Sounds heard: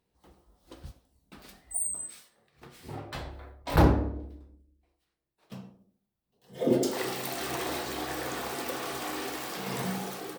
door open close, footsteps, toilet flushing